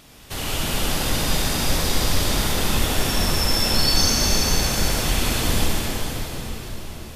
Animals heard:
Black-throated Green Warbler, Ovenbird, Red-eyed Vireo